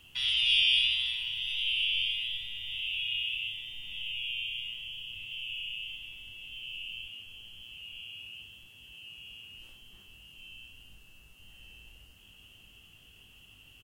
A metal spring hit with a metal rod, recorded in xy with rode nt-5s on Marantz 661. Swinging backwards and forwards